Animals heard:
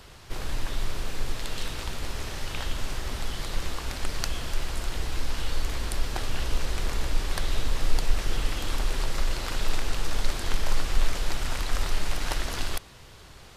Red-eyed Vireo